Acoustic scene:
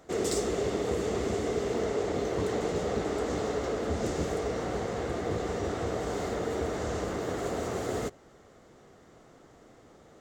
subway